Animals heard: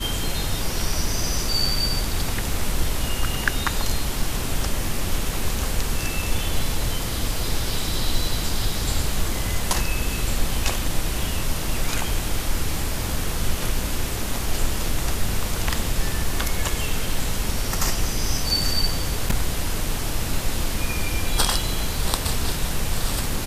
Black-throated Green Warbler, Hermit Thrush, Ovenbird, Scarlet Tanager